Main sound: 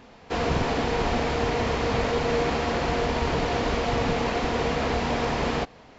fan